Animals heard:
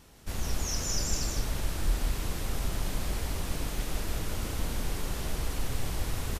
American Redstart